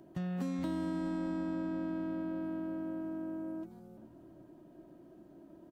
Samples of a (de)tuned guitar project.